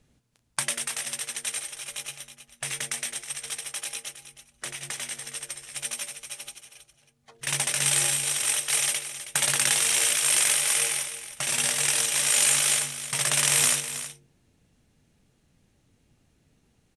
Sound of a Pandeiro, a Brasilian Percussion Instrument